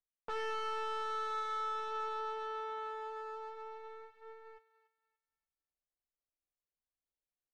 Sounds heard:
trumpet, brass instrument, musical instrument, music